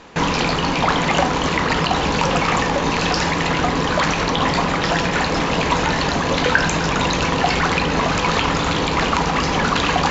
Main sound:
pump